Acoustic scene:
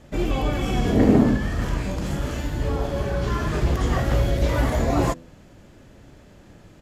restaurant